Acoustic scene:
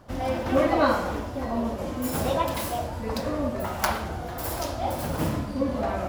restaurant